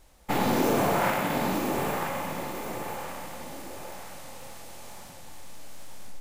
small room for interpretation
I used Ableton's:
- Grain Delay (Spray: 80ms, Frequ: 43 Hz, rndPitch: 3.19, Fdb: 65, Wet: 70%)
- Compressor with very slow Release as kind of an Amp-Follower
- Carefully adjusted Gate with 111ms Release
- very short SimpleDelay
- Overdrive
- Short Reverb
Original Sample:
atmo, continuum-1, drive, electronic, overdrive, percussive